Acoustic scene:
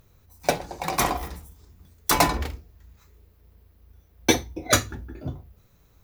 kitchen